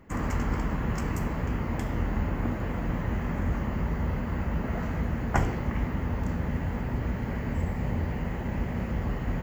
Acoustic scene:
street